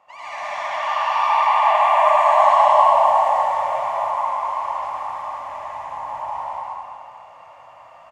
ambulance, street, traffic, city, Poland
city, Poland, traffic